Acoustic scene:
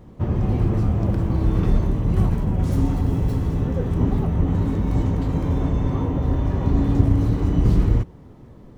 bus